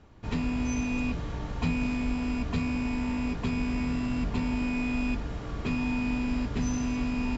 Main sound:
slide rail